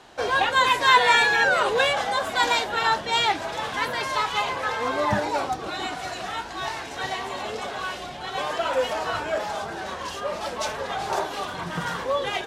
crowd int medium busy Haitian man on megaphone
busy, crowd, int, medium, megaphone